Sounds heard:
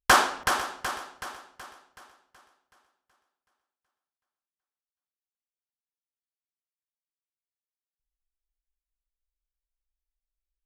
clapping, hands